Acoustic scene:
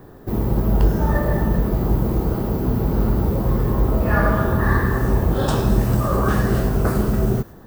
elevator